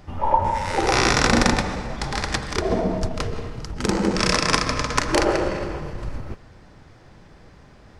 Added more stuff and pitched down ghost ship sound.
creepy, ghost, horror, ship